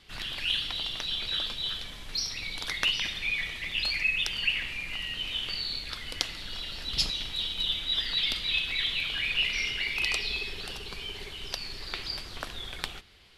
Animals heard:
Hawaii Amakihi, Hawaii Creeper, Red-billed Leiothrix